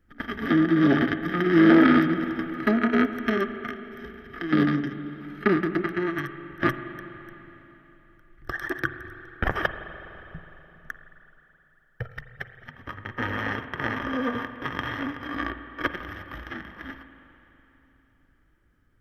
Giant Fan Scraped With Contact Mic
The sound of a homemade uncoated piezo-contact mic being rubbed against a giant fan. Sounds kind of creepy and weird, and the rubber around the edge of the mic caused it to bounce and make a bouncy kind of sound. Neat! Zoom H4N.
scrape, rubbery, piezo-contact-mic, creepy, scratch, whine, giant-fan, weird, rub